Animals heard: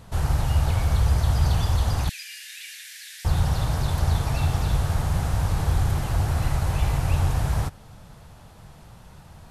Ovenbird